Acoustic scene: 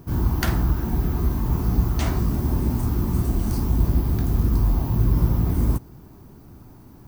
residential area